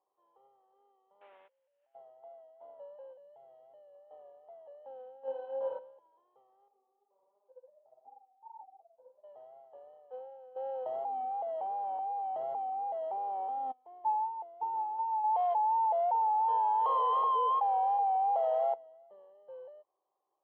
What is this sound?
Ice Cream song (Distressed)
I made this a good while ago. Its supposed to sound like a beaten old ice cream truck that is just barely holding it together. Originally created for a visual joke for a video idea that never got to be. I can't quite remember what I did to the poor song, but it sounds really depressed. It is loopable, although not 100% perfect, but that just adds to the aesthetic I think.
ugly, comedic, horrible, ice-cream, distortion, distorted, tune, synth, melody, music, Chime, funny